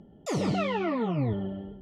Going through a portal to another dimension, laser weapon being activated, warning signal, whatever crazy sci-fi situation you can think of, this sound will probably fit.
game, laser, space, power, electric, teleport, digital, future, science, sci-fi, electricity